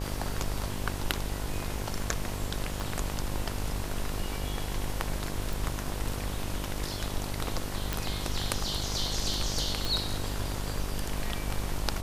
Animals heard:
Blue-headed Vireo, Ovenbird, Wood Thrush, Yellow-rumped Warbler